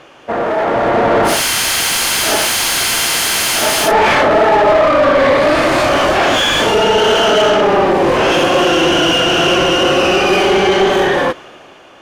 Edited version of one of my office recordings processed with Paul's Extreme Sound Stretch to create a ghostlike effect for horror and scifi (not syfy) purposes.
demonic, evil, ghost, haunting, paranormal, scary, spooky, stretch, texture, voice